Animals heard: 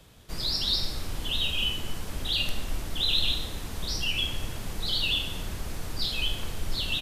Red-eyed Vireo